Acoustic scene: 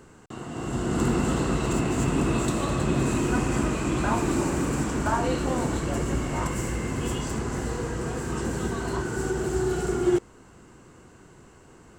subway